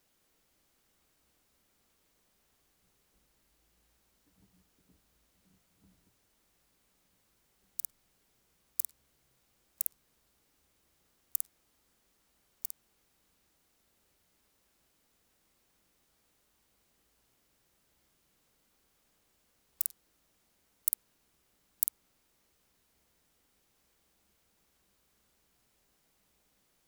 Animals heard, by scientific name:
Tylopsis lilifolia